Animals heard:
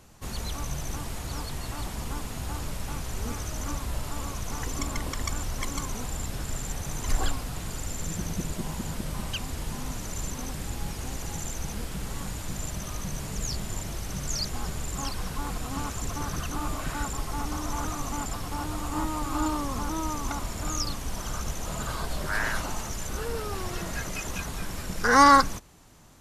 Egyptian Goose